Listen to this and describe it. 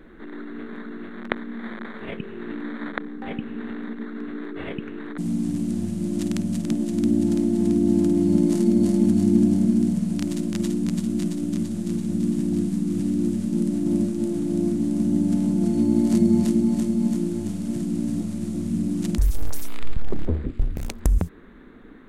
MakeNoise-Morphagene-MotherMisty-AmbientReel
Ambient Reel for MakeNoise Morphagene